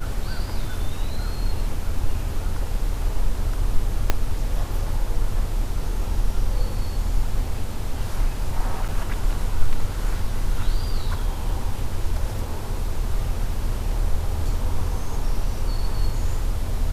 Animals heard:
American Crow, Black-throated Green Warbler, Eastern Wood pewee